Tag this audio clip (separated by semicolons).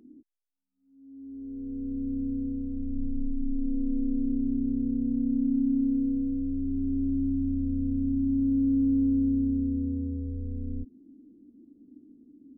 pink-noise; noise; distortion